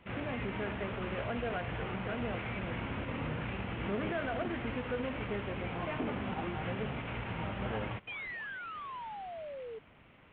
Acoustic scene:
restaurant